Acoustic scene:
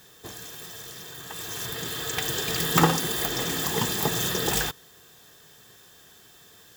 kitchen